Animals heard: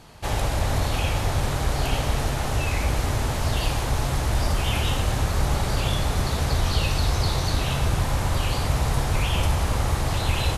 Ovenbird, Red-eyed Vireo